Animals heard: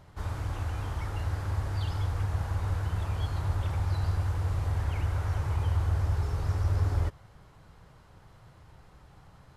Gray Catbird